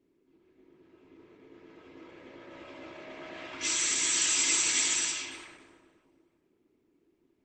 spacey sounding build up from my yamaha